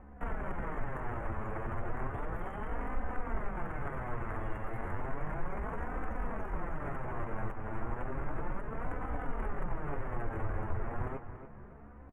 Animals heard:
American Crow, Ovenbird, Wood Thrush